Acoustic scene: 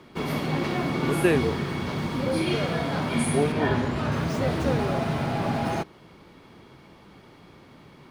subway station